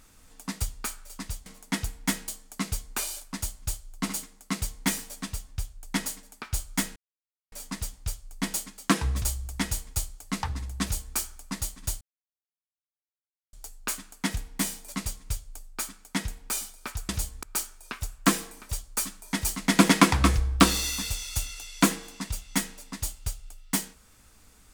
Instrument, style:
drum kit, middleeastern